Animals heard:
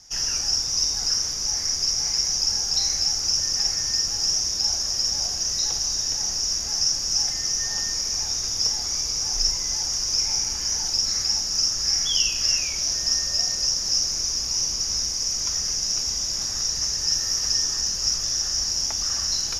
Black-faced Antthrush, Collared Trogon, Gray Antbird, Hauxwell's Thrush, Mealy Parrot, Ringed Antpipit, Thrush-like Wren